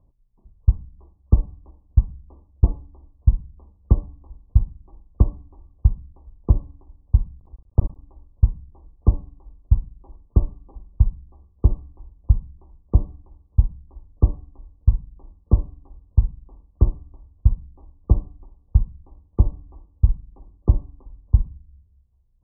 mLoops #4 93 BPM
A bunch of hip-hop drum loops mixed with compression and EQ. Good for Hip-Hop.
Compressed, BPM